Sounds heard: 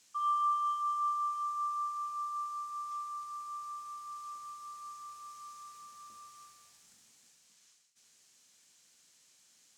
bell